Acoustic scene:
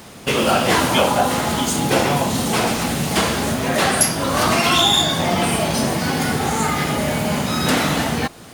crowded indoor